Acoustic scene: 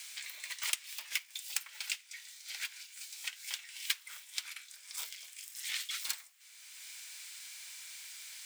kitchen